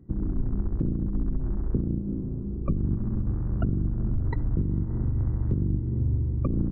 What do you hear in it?
A piece of music you can use.